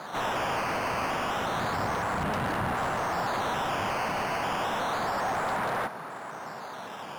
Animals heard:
Tufted Titmouse